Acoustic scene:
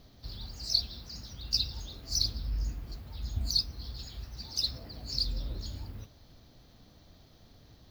park